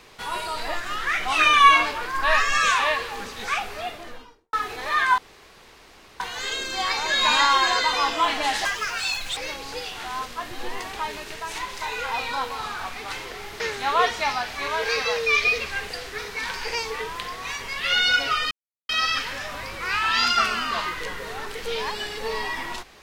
Playground children 02
Children playing on a playground in a park (german and ohter languages)
High Quality Digital Stereo Record
playschool, yard, park, children, play, Playground, german, sandbox, outdoor, playing